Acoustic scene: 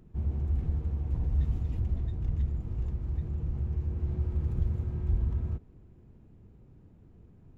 car